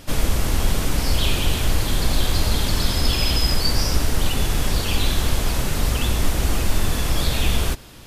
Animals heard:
Black-throated Green Warbler, Ovenbird, Red-eyed Vireo